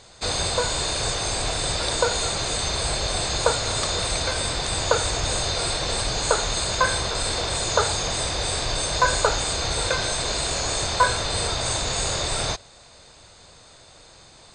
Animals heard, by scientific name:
Boana faber